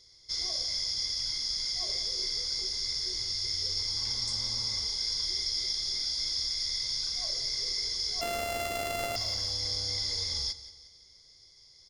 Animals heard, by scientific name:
Physalaemus cuvieri